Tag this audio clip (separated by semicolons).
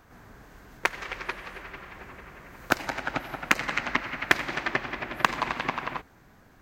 Echo; field-recording; Ploce; Croatia